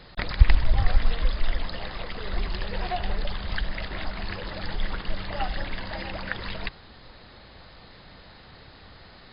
Soroll de l'aigua Isra y Xavi
Soroll de l'aigua en moviment d'un llac petit
field-recording, fondo